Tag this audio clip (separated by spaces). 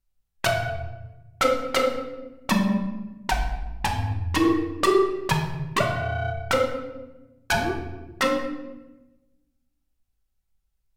computer science